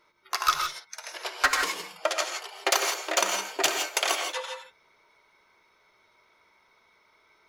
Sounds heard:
coin (dropping), domestic sounds and home sounds